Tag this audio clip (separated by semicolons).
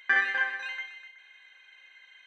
game; intro; sfx